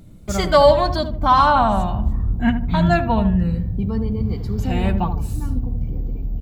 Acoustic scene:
car